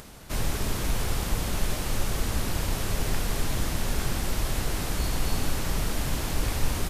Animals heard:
Black-throated Green Warbler